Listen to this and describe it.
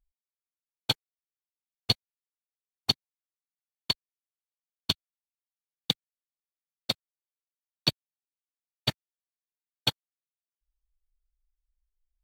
Sound of my Binger wristwatch ticking.
I used phase cancellation to get rid of the noise floor except for the ticks. At lower volumes it sounds very convincing. I draped the watch over my microphone - the Blue Yeti Pro.
clock-tick, clock-ticking, Tick, Ticking, Watch, Watch-tick, Watch-ticking